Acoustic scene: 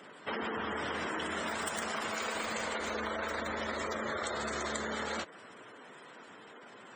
residential area